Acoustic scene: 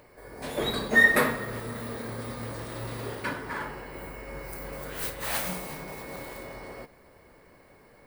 elevator